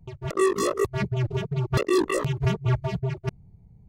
marion herrbach05
description de base: son généré sur Audacity. Onde carré. Phaser. Wahwah. changement de tempo, vitesse...
typologie: itération variée
morphologie:
-masse: son cannelé
-timbre harmonique: acide pour les aigus et brillant par la tension
-grain: basse effet rugueux, en alternace avec son haut plus lissé
- allure: chevrotement régulier, vibrato des basses
-dynamique: attaque douce mais variation abrupte
- profil mélodique: variation scalaire, effet de montagne russe, effet coupant
-profil de masse: filtrage différent selon les passages